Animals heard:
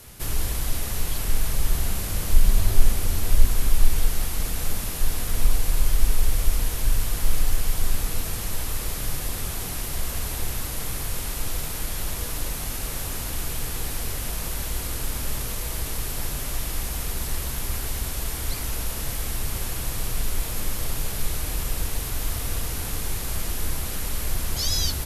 Hawaii Amakihi